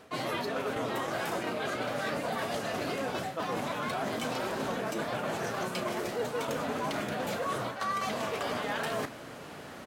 outdoor community festival crowd ext medium meal time active walla german and english voices eating spoons hit metal bowls2 kids playing shouting right